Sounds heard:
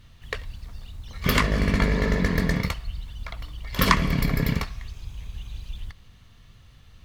engine